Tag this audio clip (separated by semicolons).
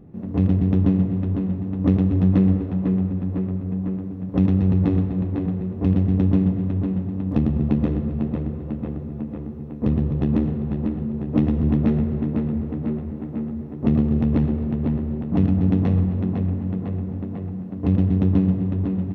action; foreboding; mysterious; mystery; Ominous; pulsating; strings; suspense; Suspenseful; swelling; tense; tension; thriller